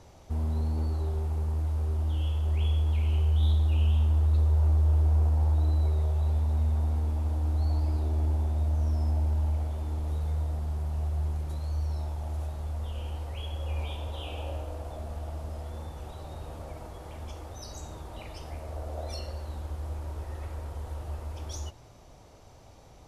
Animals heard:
Eastern Wood-Pewee, Gray Catbird, Red-winged Blackbird, Scarlet Tanager